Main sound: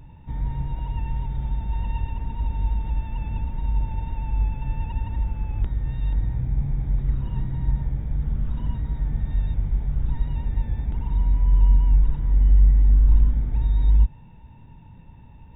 mosquito